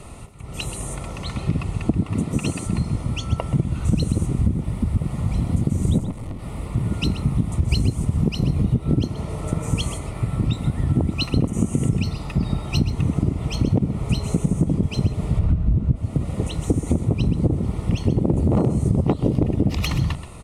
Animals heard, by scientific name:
Yoyetta cumberlandi